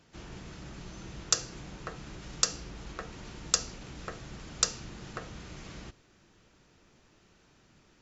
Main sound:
valve